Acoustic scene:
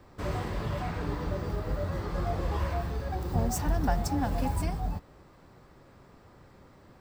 car